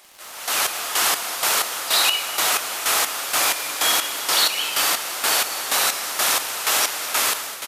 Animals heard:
Black-throated Green Warbler, Hermit Thrush, Red-eyed Vireo